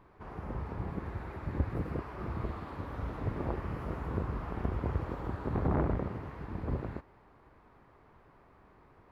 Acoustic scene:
street